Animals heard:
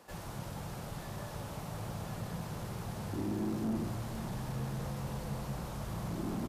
Blue Jay